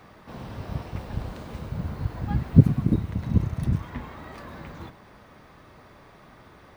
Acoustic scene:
residential area